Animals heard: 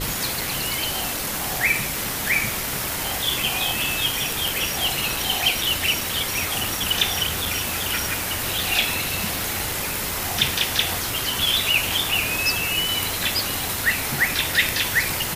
Common Bulbul